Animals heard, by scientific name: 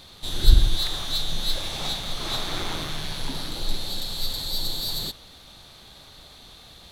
Neocicada hieroglyphica